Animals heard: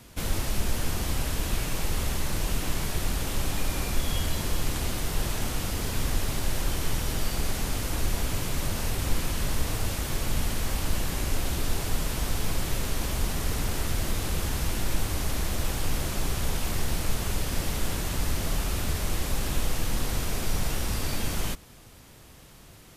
Hermit Thrush